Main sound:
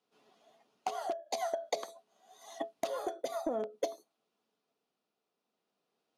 cough